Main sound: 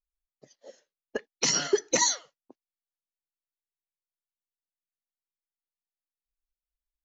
cough